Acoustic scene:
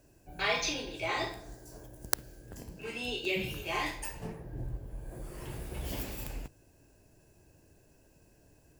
elevator